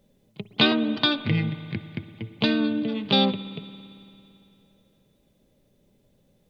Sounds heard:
electric guitar, guitar, plucked string instrument, musical instrument, music